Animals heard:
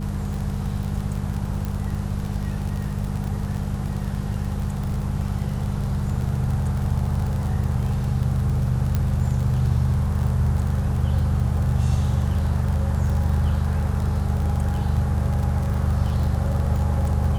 Blue Jay, Gray Catbird, unidentified bird